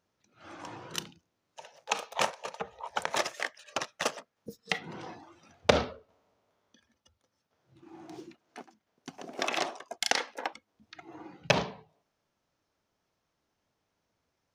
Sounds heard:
wardrobe drawer open close